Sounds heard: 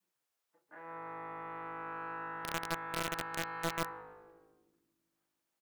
bowed string instrument, musical instrument, music